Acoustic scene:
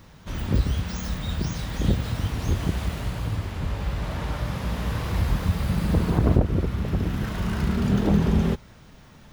street